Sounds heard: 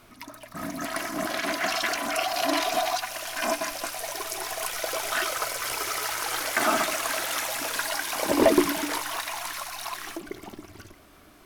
toilet flush, domestic sounds and home sounds